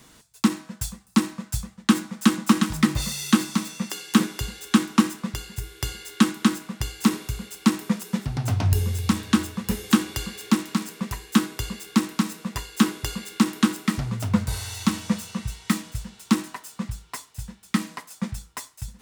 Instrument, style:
drum kit, latin